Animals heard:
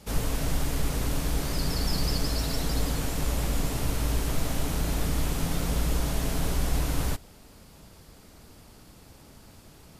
Black-and-white Warbler, Yellow-rumped Warbler